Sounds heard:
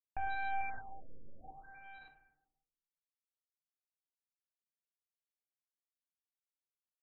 keyboard (musical), musical instrument, music